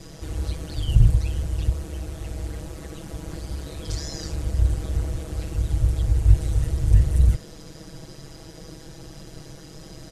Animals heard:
Hawaii Amakihi